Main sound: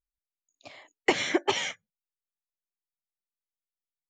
cough